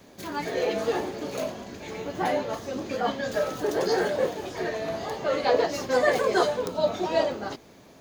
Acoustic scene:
crowded indoor